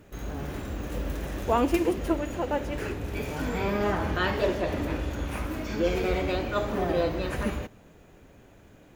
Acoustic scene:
subway station